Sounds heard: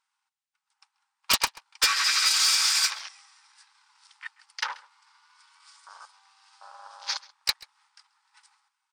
engine, car, motor vehicle (road), vehicle